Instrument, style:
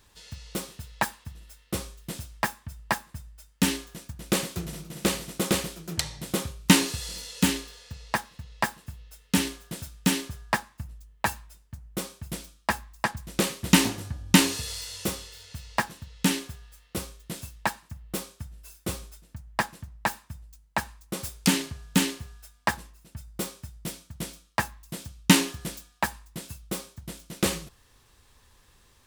drum kit, reggae